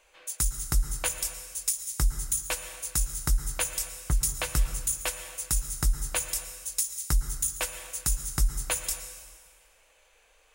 Funky groove 1
This is a 32 bar long hiphop beat with traces of funk and reggae influences in it. The loop has 5 different parts or patterns so to say. The last bar in it contains the samples one by one.
funk, beat, hihat, kick, backbeat, swinging